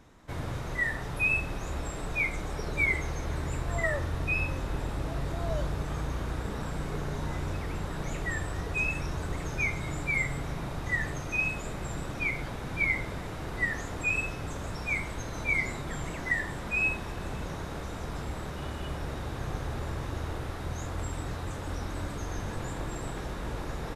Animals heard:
Steely-vented Hummingbird, Yellow-backed Oriole